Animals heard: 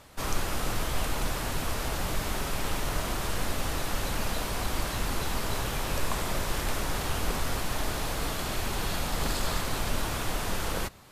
Ovenbird